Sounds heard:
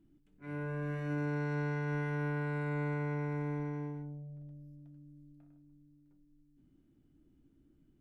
bowed string instrument, musical instrument, music